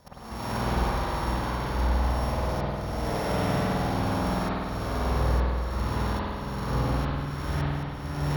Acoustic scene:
street